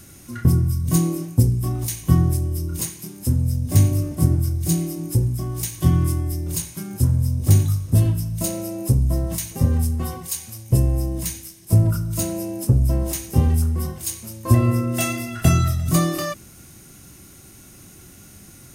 Acoustic performance in Ableton Live
This is acoustic performace with Ableton live, where i using acoustic guitar, Double bass, tmbourine and shaker like percussion. Melodic and sentimental music, like bossa nova style.
tempo - 128 bpm.
Key - Em.
sound, instrumetal, percussion, music, Abletonlive, chords, song, solo, double-bass, cool, acoustic-guitar, echo, Jam, improvisation, bossanova, loop, beautiful